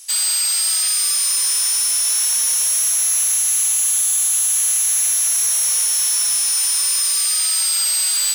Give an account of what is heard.
A Casio CZ-101, abused to produce interesting sounding sounds and noises